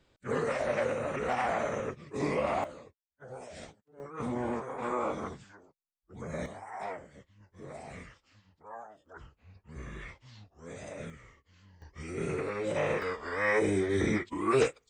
Solo Kyma Zombie 7
Single zombie vocalization, processed through pitch following and excitation via Symbolic Sound Kyma.
zombie, dead-season, kyma, growl, roar, grunt, moan, ghoul, undead, groan